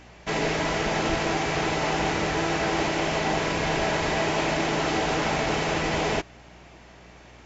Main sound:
fan